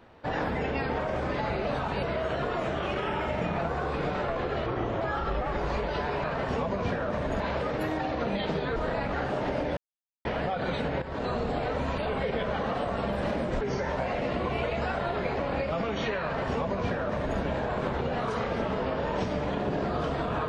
oompah pah
Nat sound recorded with an Olympus Pocket digital recorder at an Oktoberfest celebration in Huntington Beach California, USA.
sound, nat, oktoberfest